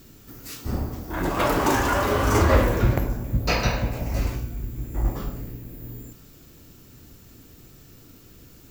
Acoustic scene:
elevator